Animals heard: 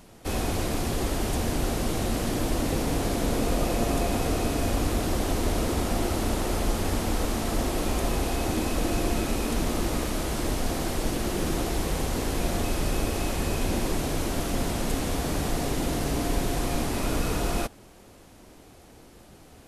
Tufted Titmouse